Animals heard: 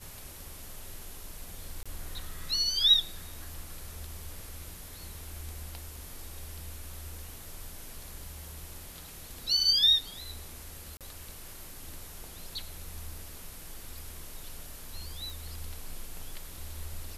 Erckel's Francolin, Hawaii Amakihi